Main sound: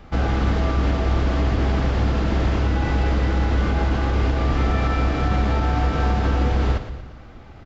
fan